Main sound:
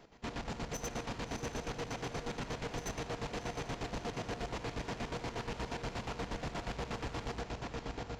fan